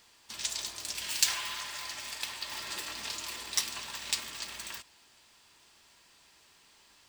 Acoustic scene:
kitchen